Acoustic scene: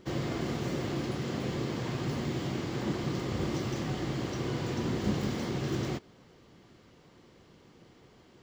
subway